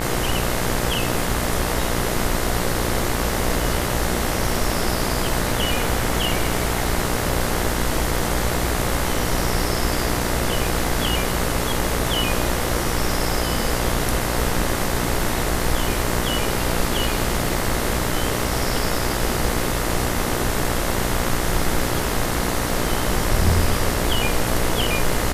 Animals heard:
American Robin, Orange-crowned Warbler, Steller's Jay